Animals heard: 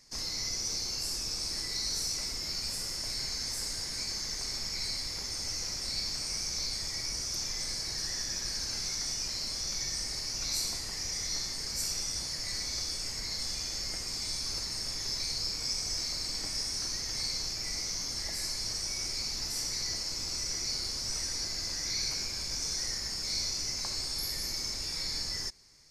Amazonian Barred-Woodcreeper, Cinnamon-throated Woodcreeper, unidentified bird